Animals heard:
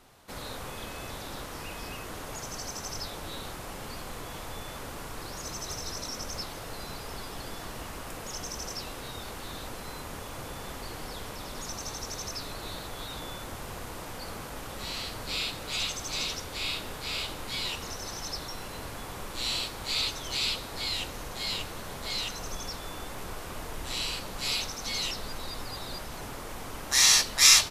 Dusky Flycatcher, Green-tailed Towhee, MacGillivray's Warbler, Mountain Chickadee, Steller's Jay